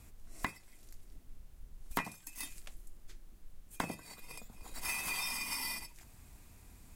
Grosses briques2
two bricks rubbed against each other with some tick on.
bricks, big-bricks